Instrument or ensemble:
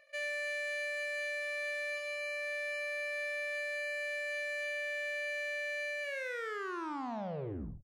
tenor saxophone